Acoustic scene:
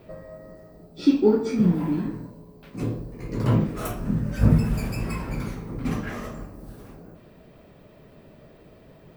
elevator